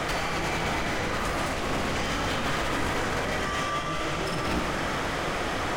winkel centrum 1 AB
Shopping mall in recorded with DPA miniatures AB setting
amtosphere, atmo, mall, shopping